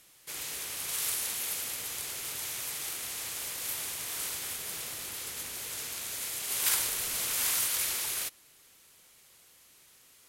Grass Blowing in Wind
Grass blowing in the wind with a high-pass filter to get rid of some low wind rumble recorded with M/S mics on a Zoom H2N with a Rode windscreen.
windy, nature